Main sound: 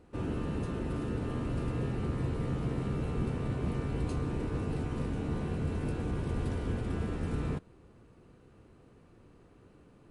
airplane